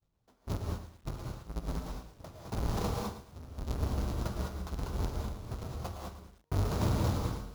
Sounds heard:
door open close, footsteps